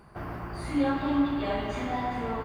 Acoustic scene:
subway station